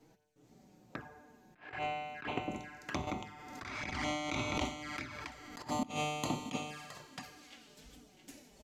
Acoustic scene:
kitchen